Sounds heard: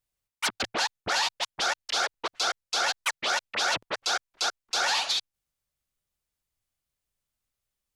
scratching (performance technique), musical instrument, music